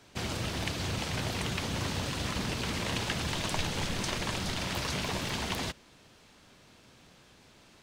Thunderstorm aftermath. Sounds of a thunderstorm about 10 minutes after it left the area. So low rumbles and rain dripping. The sound was recorded using a YAMAHA AUDIOGRAM6 connected to a RadioShack brand Vocal Microphone.